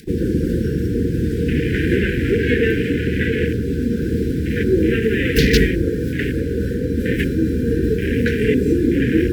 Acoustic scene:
restaurant